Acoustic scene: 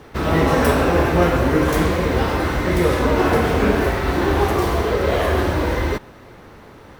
subway station